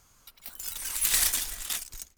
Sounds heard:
glass